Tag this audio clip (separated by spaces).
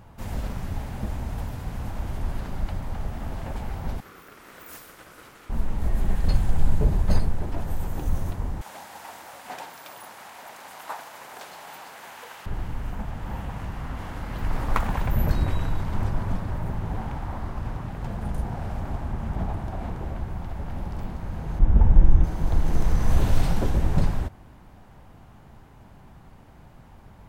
construction field-recording korea seoul traffic